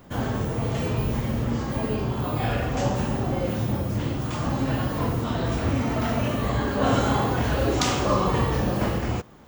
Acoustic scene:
crowded indoor